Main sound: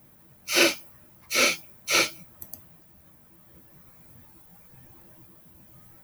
sniff